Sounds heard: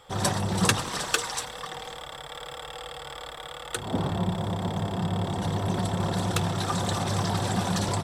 engine